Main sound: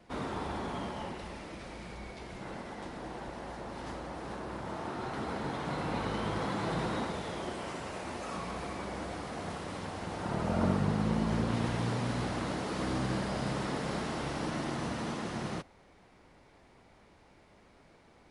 ship or boat